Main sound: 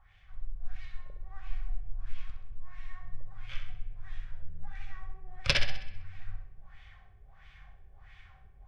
mosquito